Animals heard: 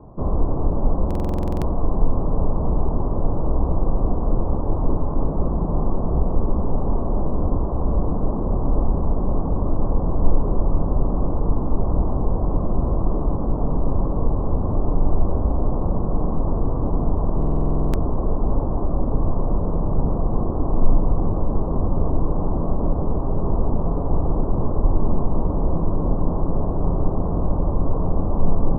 Black-throated Green Warbler